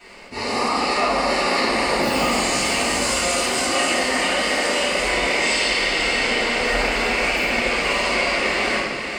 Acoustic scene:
subway station